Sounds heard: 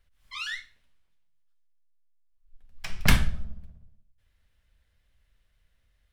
slam, door, domestic sounds and home sounds